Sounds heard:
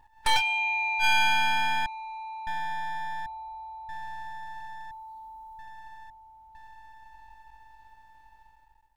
bell, doorbell, door, domestic sounds and home sounds, alarm